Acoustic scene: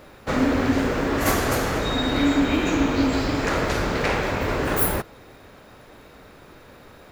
subway station